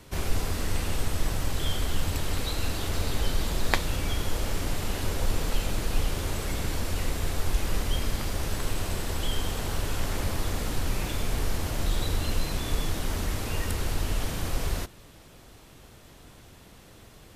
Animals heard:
Black-capped Chickadee, Ovenbird, Red-eyed Vireo